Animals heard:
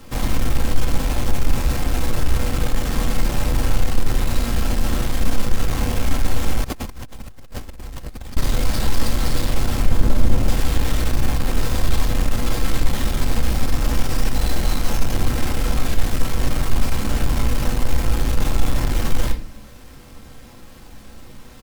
Black-capped Chickadee, Black-throated Green Warbler, Hairy Woodpecker, Ovenbird